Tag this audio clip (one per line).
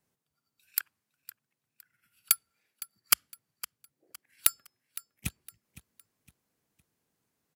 clipper
lighter